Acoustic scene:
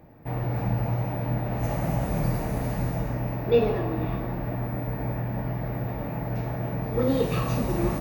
elevator